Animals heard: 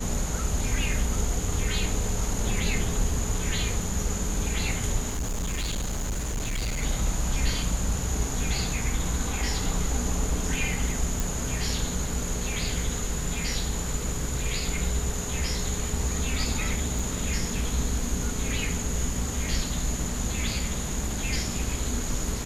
Gray-headed Chachalaca, Long-tailed Manakin